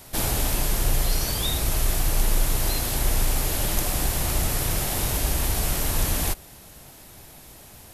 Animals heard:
Hawaii Amakihi